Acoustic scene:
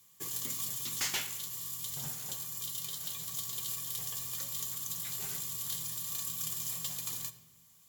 kitchen